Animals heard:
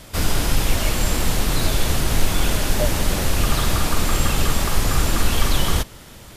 Blue-headed Vireo, Cedar Waxwing, Yellow-bellied Sapsucker